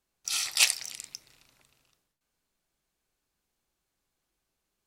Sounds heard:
rattle (instrument), percussion, musical instrument, music